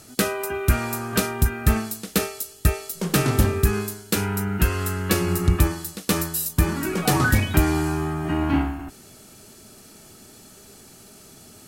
Piano Piece with Drums
Sample, Song, Piano, Original, Music